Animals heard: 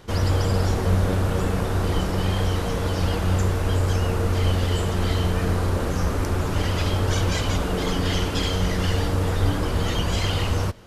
Crimson-fronted Parakeet